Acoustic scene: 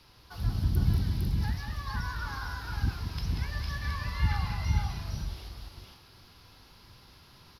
park